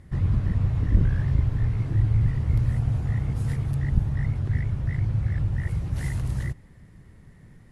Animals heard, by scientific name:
Neocurtilla hexadactyla